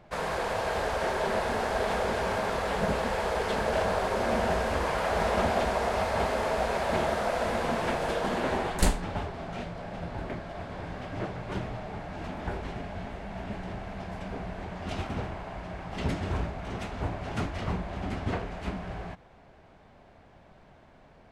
tambour passenger wagon 20130329 4
Sound in the tambour of passenger wagon.
Recorded: 29-03-2013.